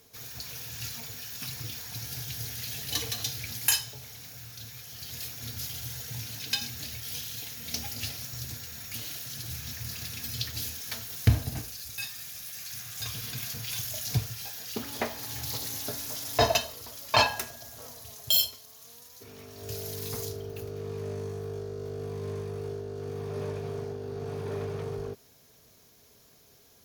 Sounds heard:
coffee machine, cutlery dishes, running water